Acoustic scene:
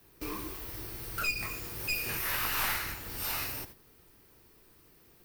elevator